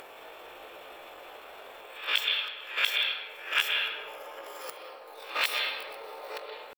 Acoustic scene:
kitchen